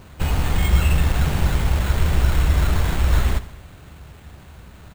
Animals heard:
American Crow, Hermit Thrush, Ovenbird